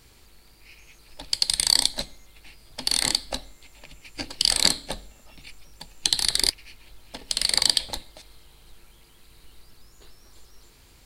Spieluhr-aufziehen
music-box, antique